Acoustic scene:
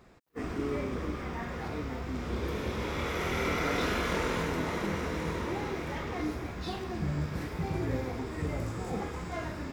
residential area